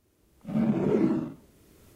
Glass Slide 9
Me sliding a glass cup around on a wooden surface. Check out my pack if this particular slide doesn't suit you!
Recorded on Zoom Q4 Mic
wood, drawer, open, scrape, slide, close, glass, wood-scrape, glass-scrape